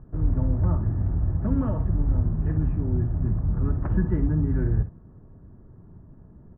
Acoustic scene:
car